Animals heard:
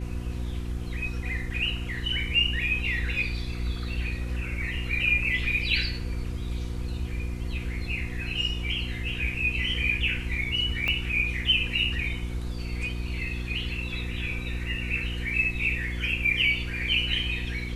Hawaii Creeper, Red-billed Leiothrix